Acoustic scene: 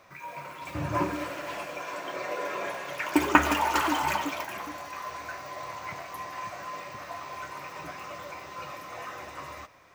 restroom